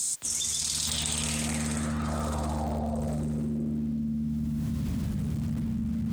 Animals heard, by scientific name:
Platypedia minor